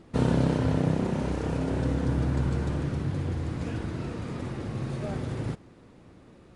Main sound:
motorcycle